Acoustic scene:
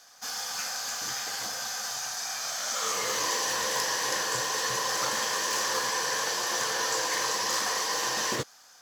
restroom